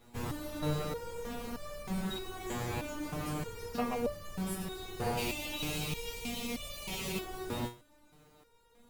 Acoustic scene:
subway station